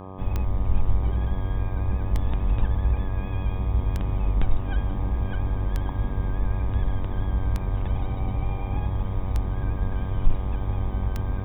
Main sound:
mosquito